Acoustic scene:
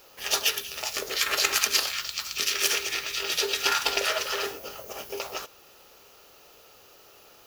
restroom